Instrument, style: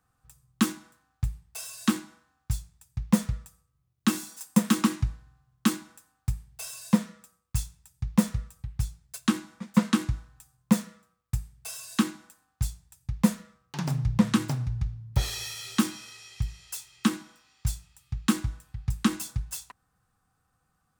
drum kit, funk